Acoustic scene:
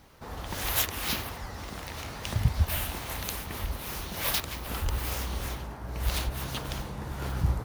residential area